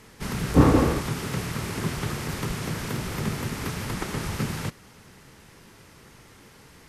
july 1st 2009 at 03.20, moderate distant thunderstorm with heavy rain (part 1)
Recorded at 03:20 hours on wednesday july 1st 2009 in Crosby, north of Liverpool, united kingdom. This recording is of the first part of a thunderstorm that was quite distant, but quite loud. When it began the thunder claps were few and far between. But by the time it went away it had developed into a moderate thunderstorm with more frequent Thunder. This recording begins after the rain starts and the storm is at it's closest. There are some very loud thunderclaps and the lightning sferics is heard on a mistuned radio as a short crackling sound as the lightning flashes.Then the rain calms and the storm recedes.Recorded with the Olympus DS50 digital recorder and a Panasonic Binaural Headset Microphone placed on the outside windowsill of my bedroom window. edited with Wavepad sound editor and equalized in goldwave.
binaural, crosby, drip, lightning, night, rain, sferics, summer, thunder, thunderstorm, weather